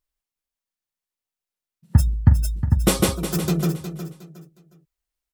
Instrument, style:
drum kit, funk